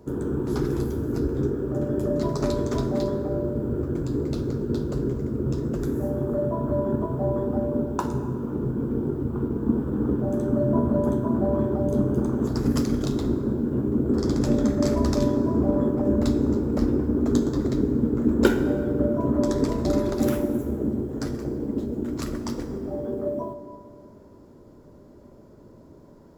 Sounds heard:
coffee machine, keyboard typing, phone ringing